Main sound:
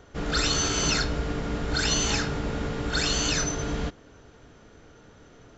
slide rail